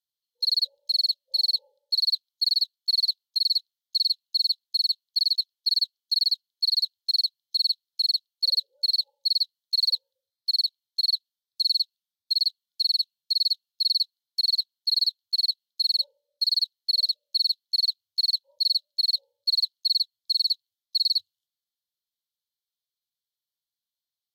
Very clean sound of cricket "singing"/"chirping" without ambience, recorded very close with Samsung S7 Edge
insects, samsung, evening, ambience, crickets, bug, insect, field-recording, cricket, night, chirp, nature, summer, eve, bugs